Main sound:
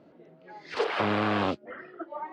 sniff